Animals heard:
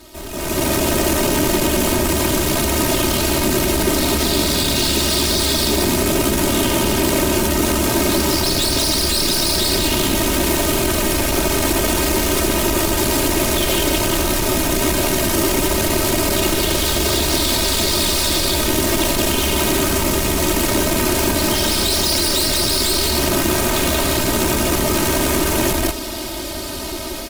Common Yellowthroat, Ovenbird, Red-eyed Vireo